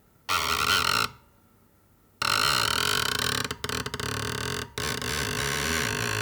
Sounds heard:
screech